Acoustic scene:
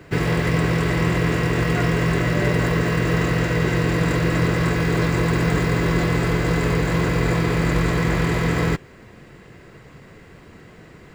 kitchen